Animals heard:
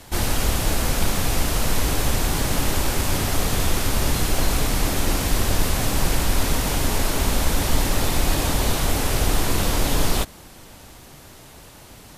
Ovenbird